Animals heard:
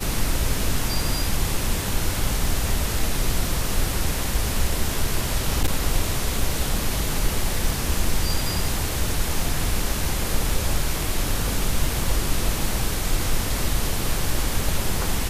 Black-throated Green Warbler